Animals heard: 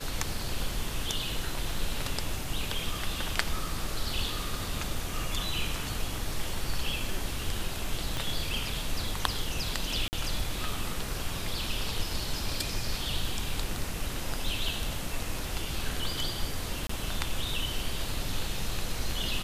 American Crow, Ovenbird, Red-eyed Vireo